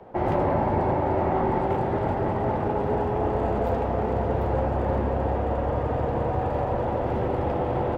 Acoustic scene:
bus